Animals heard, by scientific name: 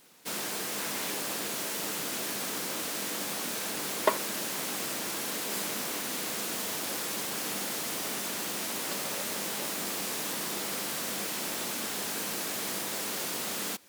Gomphocerus sibiricus